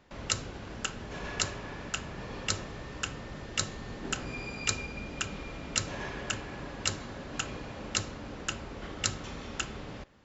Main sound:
valve